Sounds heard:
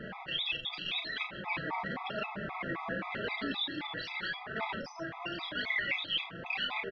bird, wild animals, animal